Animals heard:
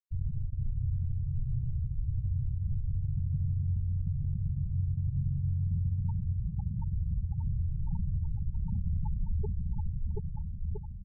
Gray Catbird